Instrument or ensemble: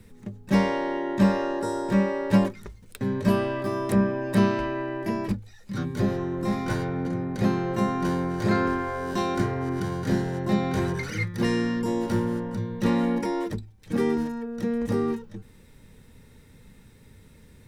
acoustic guitar